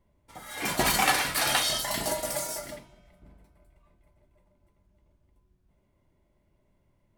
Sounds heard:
dishes and pots and pans, domestic sounds and home sounds